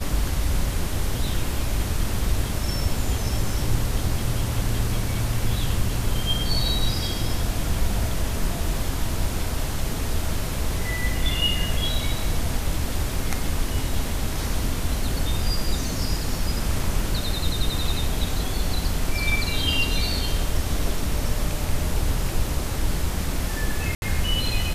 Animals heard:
Hermit Thrush, Winter Wren